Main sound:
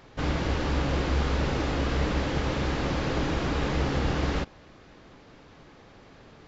fan